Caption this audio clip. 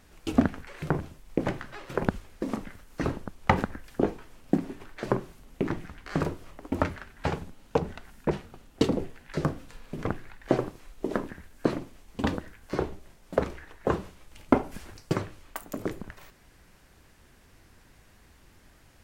Walking On A Wooden Floor
feet, floor, foot, footstep, footsteps, ground, shoes, step, stepping, steps, walk, walking, wood, wooden-floor